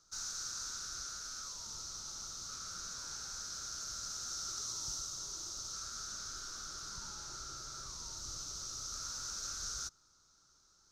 i recorded cicadas with shure sm58 to digital recorder
insect, cicada